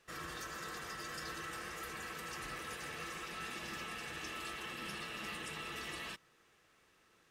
A toilet tank filling with water. Recorded with a Sennheiser MKH-416 and a SounddDevices USB Pre2